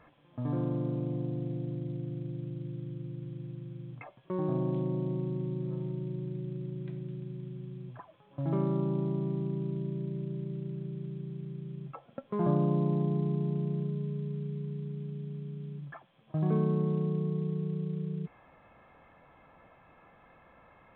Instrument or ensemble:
electric guitar